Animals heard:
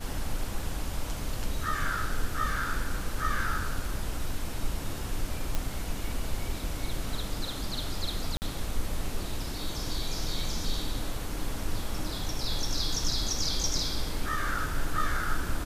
American Crow, Ovenbird